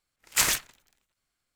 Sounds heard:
tearing